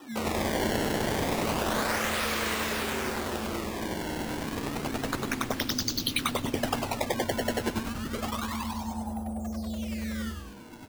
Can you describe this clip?
Energy Release
I made this sound in Ableton Live 9. You can make it whatever you like. Right now it sounds like a big energy weapon powering down.
fire, decompress, energy, weapon, gun, shoot, release, cooldown